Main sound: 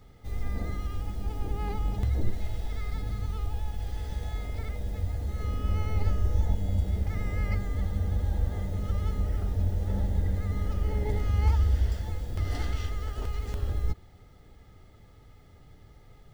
mosquito